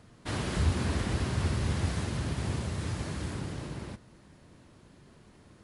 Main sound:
waves